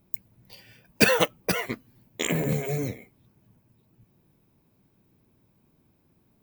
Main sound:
throat clearing